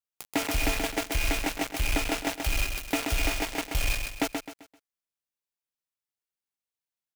Regueton drum loop 94 bpm
A standard drum loop in regueton style @ 94 bpm played on a Roland V-drums